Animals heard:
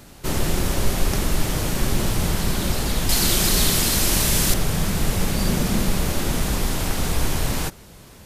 Ovenbird